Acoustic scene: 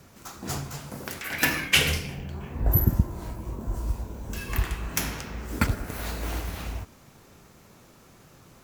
elevator